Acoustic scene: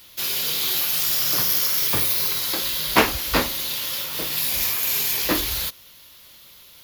restroom